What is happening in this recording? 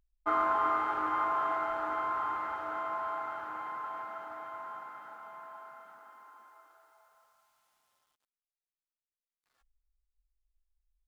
Space ambience: space hanger, space-airport atmosphere, sci-fi, alien sounds. Hard impact sounds, jet takeoff. Recorded and mastered through audio software, no factory samples. Made as an experiment into sound design, here is the result. Recorded in Ireland.
Made by Michaelsoundfx.